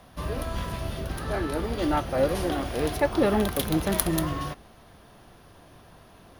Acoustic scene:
crowded indoor